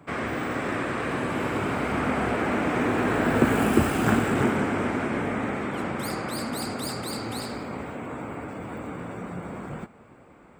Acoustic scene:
street